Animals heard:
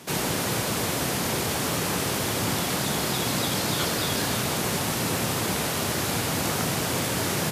Ovenbird